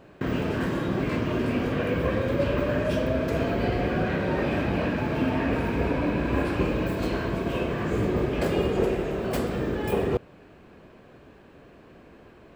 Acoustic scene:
subway station